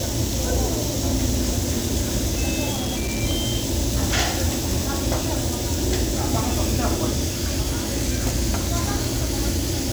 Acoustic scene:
restaurant